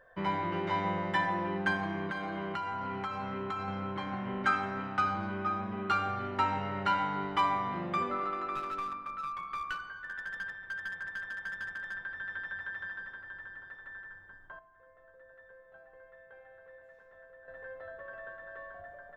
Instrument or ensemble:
solo piano